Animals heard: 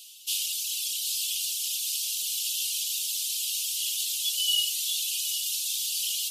Hermit Thrush